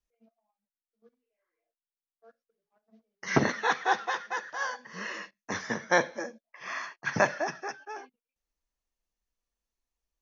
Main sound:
laughter